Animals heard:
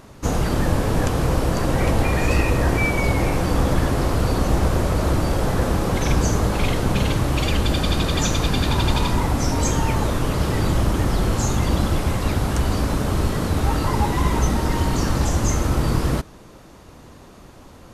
Hoffmann's Woodpecker